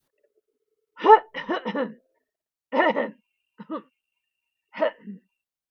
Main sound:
throat clearing